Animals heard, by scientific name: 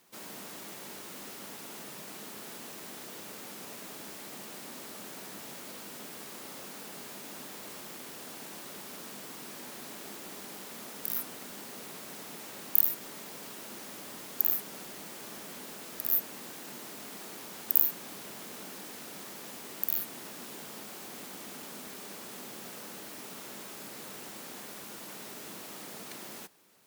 Isophya clara